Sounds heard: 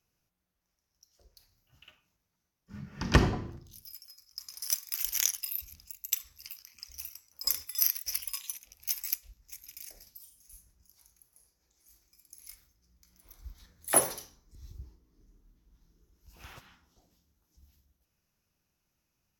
door open close, footsteps, keychain